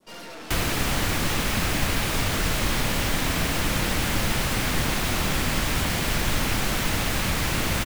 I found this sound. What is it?
Public Place Children Indoors
public open space with children playing
interior, children, inside, laugh, chat, scream, talking, people